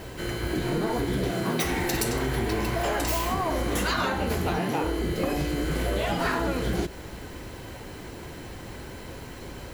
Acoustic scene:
restaurant